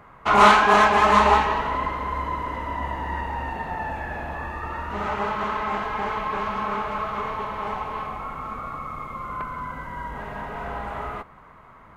FDNY firetrucks, with sirens, NYC.